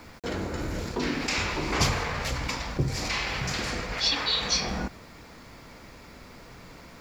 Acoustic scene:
elevator